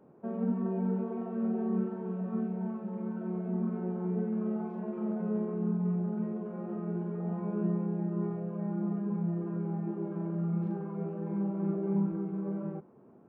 User name fmagrao's sound 80761__fmagrao__siren was stretched, put in a sampler and played at C3.
It is a modification of this
An earlier version of my modification can be found at
Thanks again to these users for providing the original samples.
Regards
Crusoe
danger, warning, drone, attack, siren, shrill, testing, air-raid, war